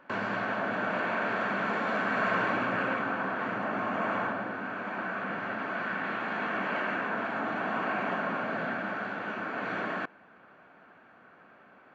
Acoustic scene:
street